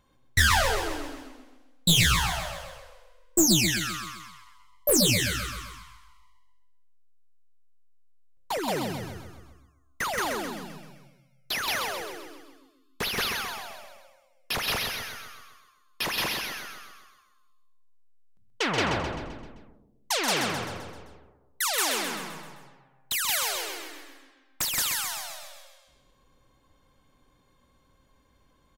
Laser compilation 05
Created using the Korg Electribe 2 (the synth variant) analogue modeling synthesis engine and FX.
If you don't like the busywork of cutting, sorting, naming etc., you can check out this paid "game-ready" asset on the Unity Asset Store:
It's always nice to hear back from you.
What projects did you use these sounds for?
action, arcade, blast, blaster, classic, electronic, fire, game, gun, laser, lo-fi, phaser, retro, science-fiction, Sci-Fi, ship, shoot, shooting, short, shot, simple, space, spaceship, synthetic, video-game, weapon, zap